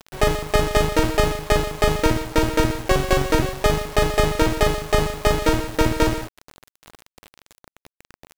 melody synth techno electronic pattern
pattern, techno